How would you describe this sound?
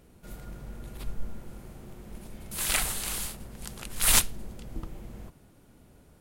Receipt Paper Swipe